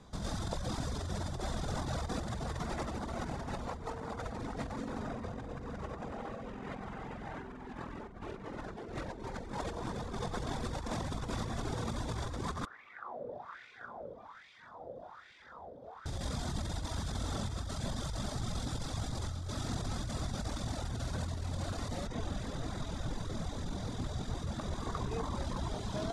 0370 Cicada helicopter
Cicada, helicopter, traffic and some people walking around a talking in Korean.
20120716